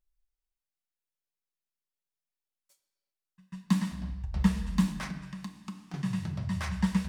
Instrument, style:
drum kit, hiphop